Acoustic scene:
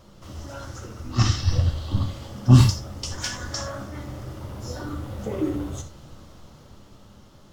bus